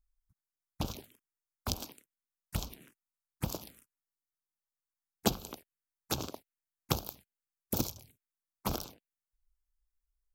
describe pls
Footsteps Boots Gritty Ground Woods Barks Mono
Footsteps sequence on Gritty Ground (woods and barks) - Boots - Walk (x5) // Run (x5).
Gear : Tascam DR-05
bark, barks, boots, dirty, field, foot, footstep, footsteps, gritty, ground, recording, run, running, step, steps, tascam, walk, walking, wood, woods